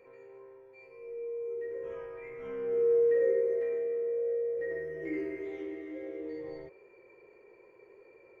dnb fx
This is a soundpattern which I created with reaktor.
abstract, digital, drumandbass, drumnbass, dub, effect, electric, experimental, fx, noise, sfx, sounddesign, strange